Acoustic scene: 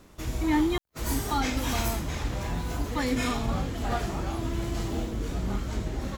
restaurant